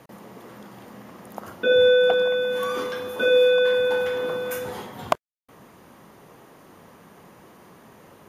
This is a common middle school High school Bell Tone Like my other one but shorter
keys, instrument, common, horror, sound, hammer, harp, tone, string, tension, School, hit, sustain, piano, spooky, acoustic, hand-inside, pedal